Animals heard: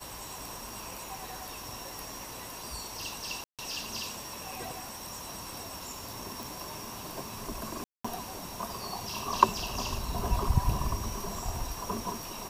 Cinnamon Bracken-Warbler, Tropical Boubou